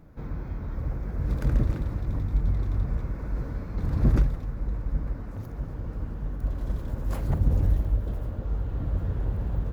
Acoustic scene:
car